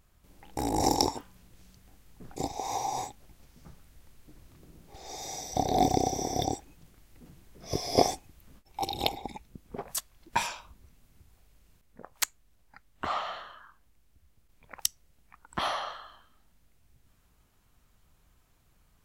Slurp Sup Sip
Me and my friend sipping and "ah"ing.
Recorded with Zoom H2. Edited with Audacity.
humidify, dink, sip, water, tea, drinking, wine, liquid, sipping, juice